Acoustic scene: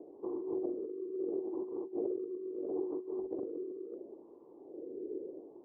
car